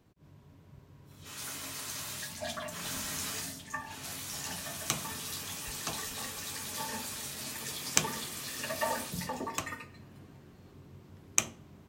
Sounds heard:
light switch, running water